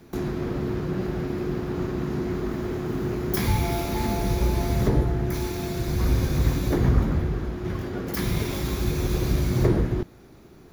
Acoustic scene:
subway